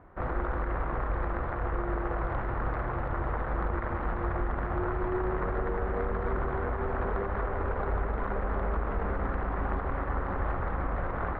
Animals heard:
Brown Creeper